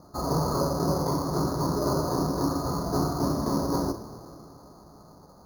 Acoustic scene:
cafe